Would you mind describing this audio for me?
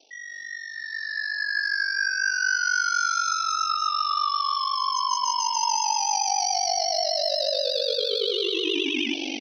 Generated with Cool Edit 96. Sounds like a ufo taking off. Frequency actually C6 I believe. Accidentally overwrote file names... oops.
tone, mono, ufo, multisample